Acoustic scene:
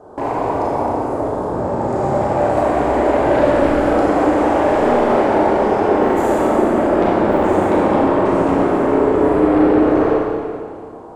street